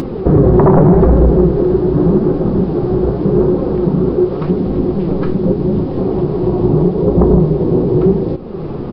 STE-050-quiet rumble thunder
Live recording of a thunderstorm with a long rumble.
recording, rumble, Thunder